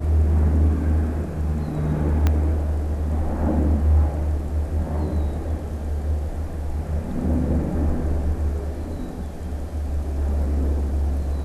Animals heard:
Black-capped Chickadee